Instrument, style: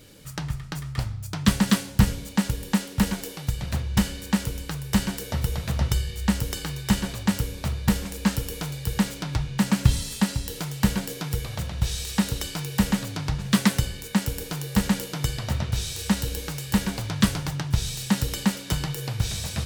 drum kit, latin